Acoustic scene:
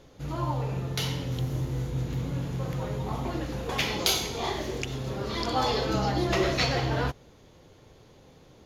cafe